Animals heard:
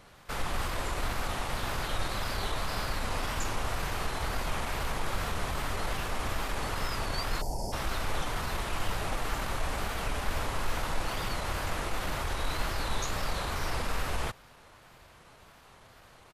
Black-throated Blue Warbler, Black-throated Green Warbler, Ovenbird